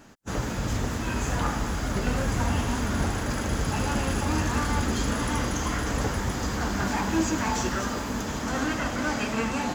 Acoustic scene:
subway station